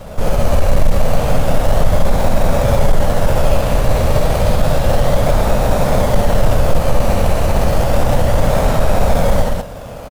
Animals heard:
Hermit Thrush, Ovenbird, Red-eyed Vireo